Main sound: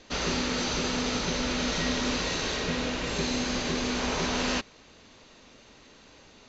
slide rail